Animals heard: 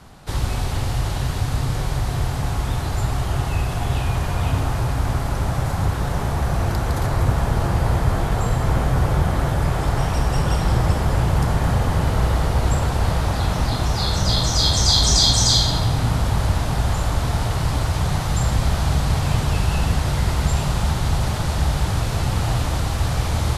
Black-capped Chickadee, Hairy Woodpecker, Ovenbird, unidentified bird